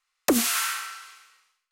Xtrullor Snare 07
A free snare I made for free use. Have fun!